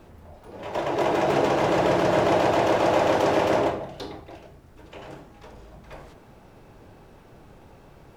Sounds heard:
engine, mechanisms